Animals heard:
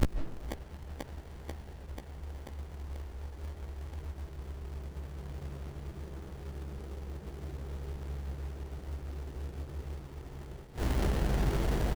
Black-capped Chickadee, Common Yellowthroat